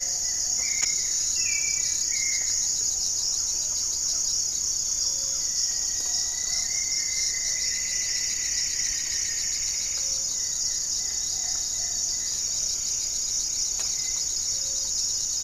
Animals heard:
Goeldi's Antbird, Gray-fronted Dove, Hauxwell's Thrush, Plumbeous Antbird, Plumbeous Pigeon, Rufous-fronted Antthrush, Thrush-like Wren, unidentified bird